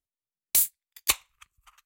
Beer can opening recorded with Zoom H6 and slightly processed.
Use it anyway you like.
Enjoy)
pop, can, click, open, opening, beer